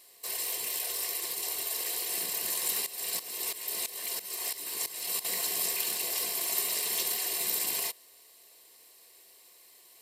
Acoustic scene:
restroom